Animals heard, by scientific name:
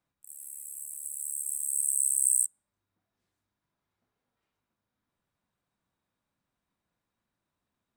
Tettigonia caudata